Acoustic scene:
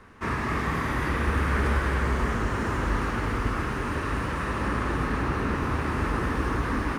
street